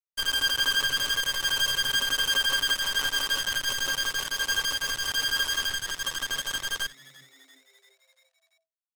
violin tremolo G5
violin, tremolo